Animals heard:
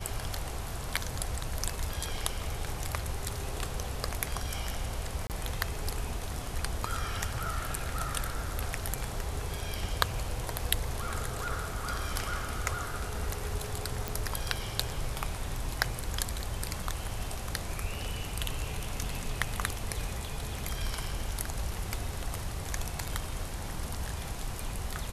American Crow, Blue Jay, Great Crested Flycatcher, Northern Cardinal